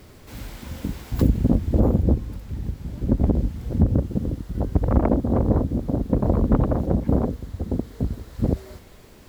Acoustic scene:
park